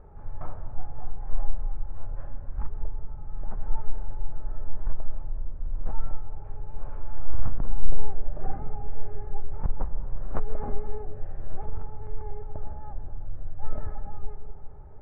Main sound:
mosquito